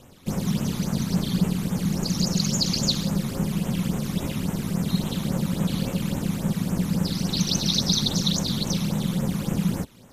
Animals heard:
Chestnut-sided Warbler, Red-eyed Vireo